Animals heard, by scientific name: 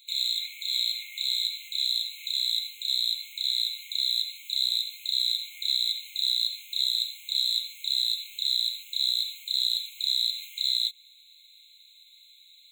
Eumodicogryllus bordigalensis